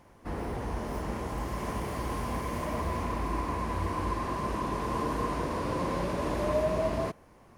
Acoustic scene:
subway station